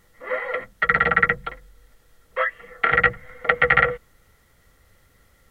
Bob Ulrich trees creaking
A very clean recording of tree branches rubbing together. Because they were recorded using a contact mic, there is no wind noise mucking things up.
Posted by permission of the recordist, Bob Ulrich.
creaking, wood, creak, trees, spooky, rubbing